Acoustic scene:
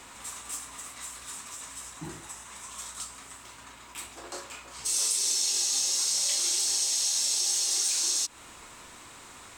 restroom